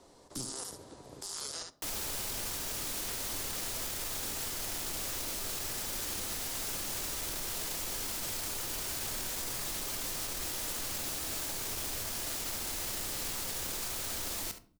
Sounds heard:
fart